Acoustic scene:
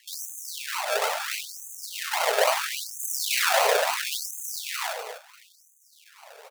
subway station